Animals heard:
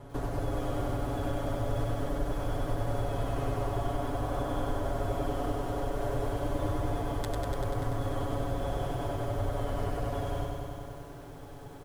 Blue Jay